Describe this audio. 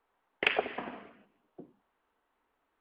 pool-ball-strike
This is the initial sound of the cue ball striking a number 9 ball. Recorded from my Nokia 6125i cell phone.